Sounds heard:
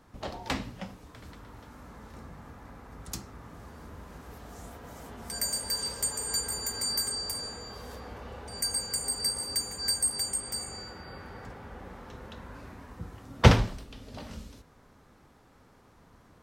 bell ringing, window open close